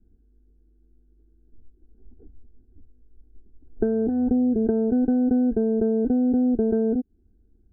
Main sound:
guitar